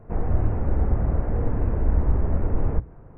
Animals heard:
Red-eyed Vireo